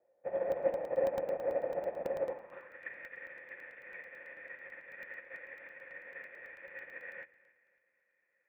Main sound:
pump